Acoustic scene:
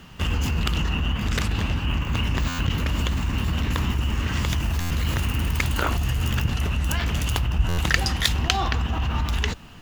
park